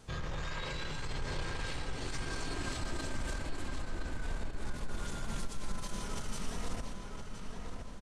These are the sounds of commercial and private jet aircraft landing at Love Field in Dallas, Texas on Sunday, October 16th, 2011.
jets, Jets-landing, landing, Love-Field